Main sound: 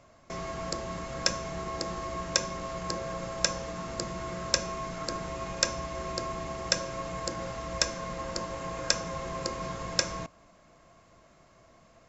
valve